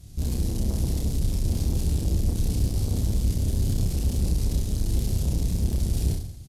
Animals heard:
Canada Goose